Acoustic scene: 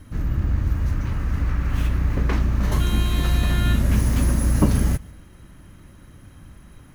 bus